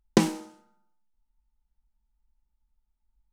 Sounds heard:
snare drum, drum, percussion, musical instrument, music